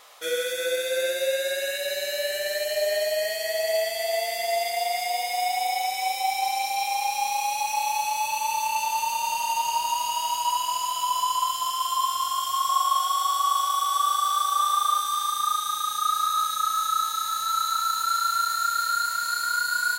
Or was it a triangle? Processed in cool edit.